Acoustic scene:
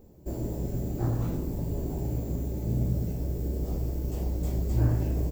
elevator